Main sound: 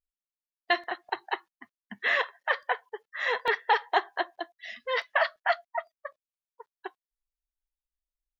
laughter